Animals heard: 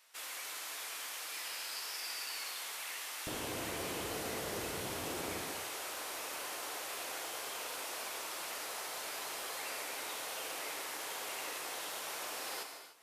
American Robin, Orange-crowned Warbler